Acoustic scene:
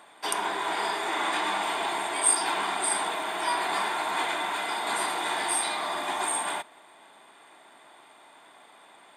subway